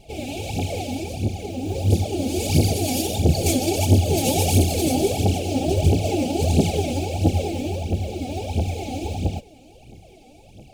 City ambient 01
town, field-recording, ambience, noise, ambient, city, traffic, stereo, street